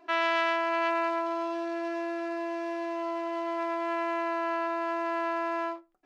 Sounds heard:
trumpet, brass instrument, musical instrument, music